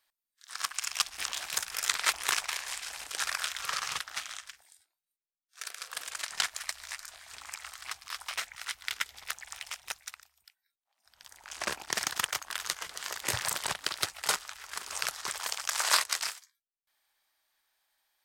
Gore Cabbage
Cabbage sound being squished, twisted and ripped.
Recorded and performed by students of the Animation and Video Games career from the National School of Arts of Uruguay, generation 2021, during the Sound Design Workshop.
Gear:
Oktava MK-12
Zoom H4n
Format:
digest, crunch, flesh, squash, squish, guts, gush, egg, cabbage, cocoon, splat, splatter, monster, bones, eat, gore, blood